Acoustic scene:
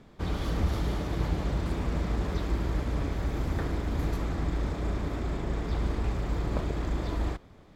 residential area